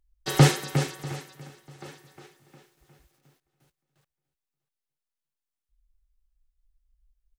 The sound are being made with VST Morphine,Synplant,Massive and toxic biohazzard.
techno, dance, house, club, trance, Glubgroove, samples